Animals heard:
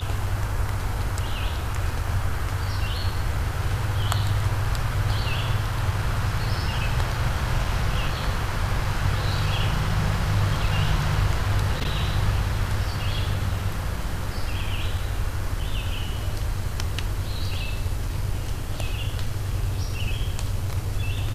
Red-eyed Vireo